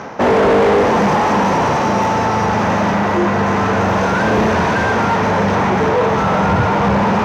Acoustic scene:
street